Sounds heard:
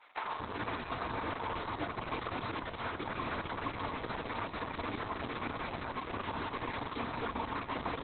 engine